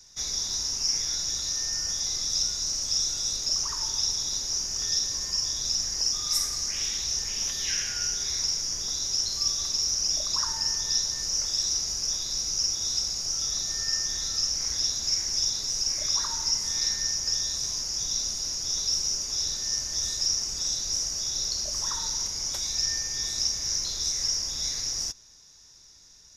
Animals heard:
Collared Trogon, Gray Antbird, Hauxwell's Thrush, Purple-throated Fruitcrow, Russet-backed Oropendola, Screaming Piha, White-throated Woodpecker